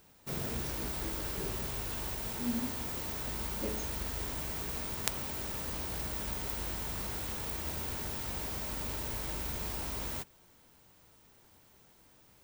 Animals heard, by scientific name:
Metaplastes ornatus